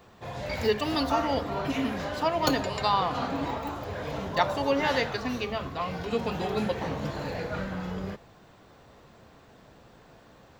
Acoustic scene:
crowded indoor